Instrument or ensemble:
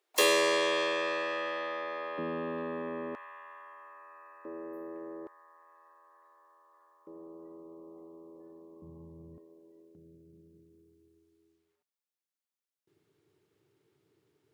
harpsichord